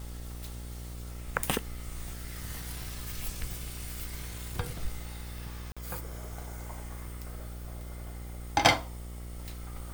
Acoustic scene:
kitchen